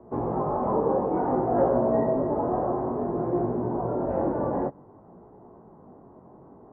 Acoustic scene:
cafe